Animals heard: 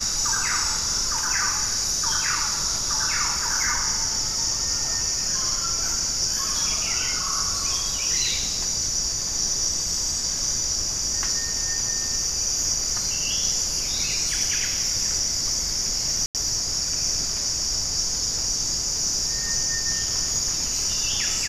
Buff-breasted Wren, Buff-throated Saltator, Mealy Parrot, Thrush-like Wren